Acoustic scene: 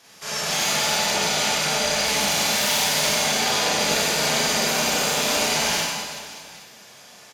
restroom